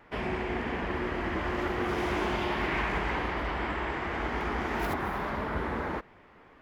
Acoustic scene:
street